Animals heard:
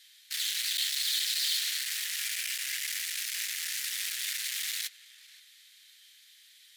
Black-throated Blue Warbler, Ovenbird, Wood Thrush